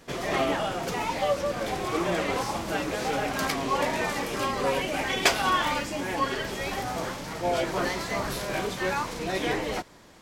fast food restaurant ordering counter calling customer numbers busy american voices
numbers, restaurant, fast, food, calling, counter, voices, busy, customer, ordering